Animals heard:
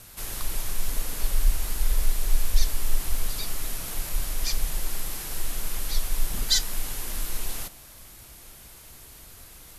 Hawaii Amakihi